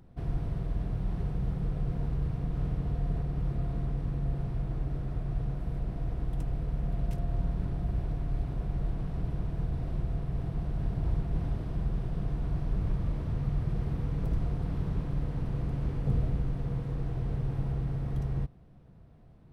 Car on Highway Inside Fiat Punto
Inside a Fiat Punto on a German highway / autobahn;
driving at about 130 km/h;
indicator lights from time to time;
(stereo, recorded with Marantz PMD620 Field Recorder)
inside, motorway, interior, car, autobahn, driving, highway